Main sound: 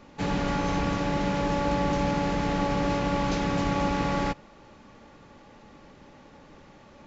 fan